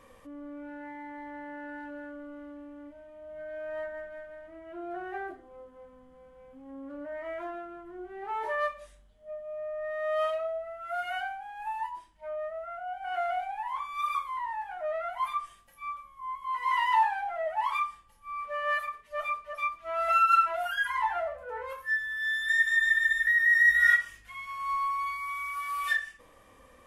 recorded with a zoom H2N
girl playing the german flute
music, playing, classical, flute, tranverse, german, musician